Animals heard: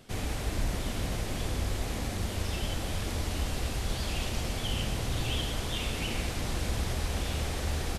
Red-eyed Vireo, Scarlet Tanager